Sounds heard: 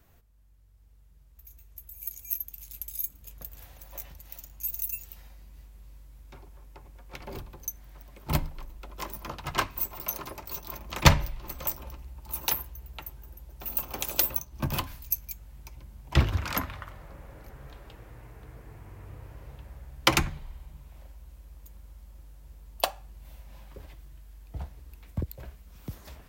door open close, footsteps, keychain, light switch